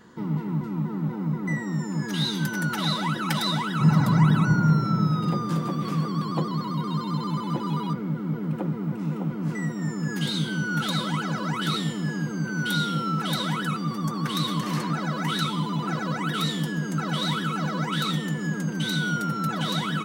Galaxian Arcade Game
Sounds of Galaxian game.
UPD: changed the name, it was previously called Space Invaders by a mistake